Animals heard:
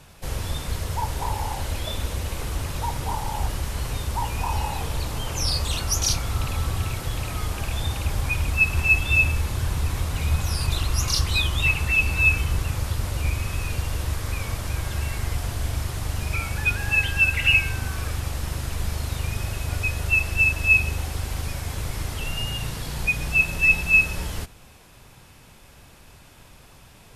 Brimstone Canary, Ring-necked Dove, Sulphur-breasted Bushshrike